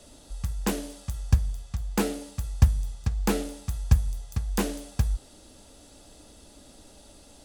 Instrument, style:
drum kit, rock